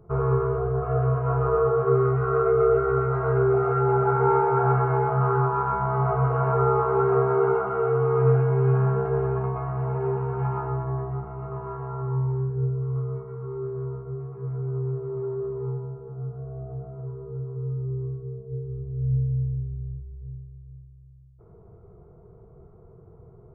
kaivo texabstrdrone
like a metallic cello or detuned guitar played with a slider
ambient, artificial, drone, space